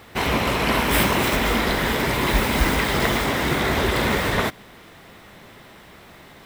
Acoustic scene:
park